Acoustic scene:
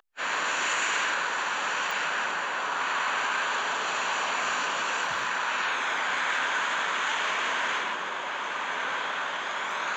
street